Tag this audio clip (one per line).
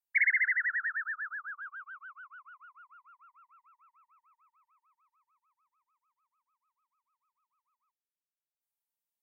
frequency-modulation
low-pass
lowpass
oscillator